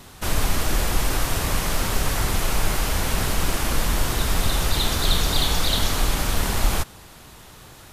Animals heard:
Ovenbird